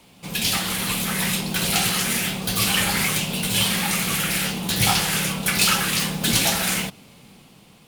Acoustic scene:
restroom